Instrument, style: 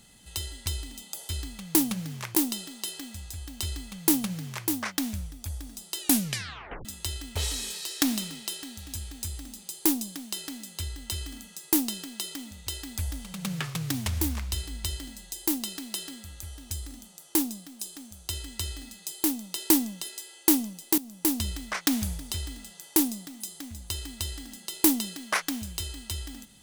drum kit, afrocuban